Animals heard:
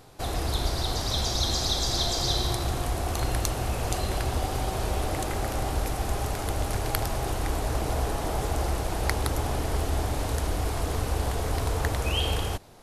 Great Crested Flycatcher, Ovenbird